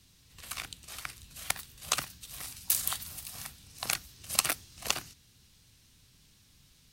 The sound of someone/something digging in the ground, at intervals hitting a rock every now and then.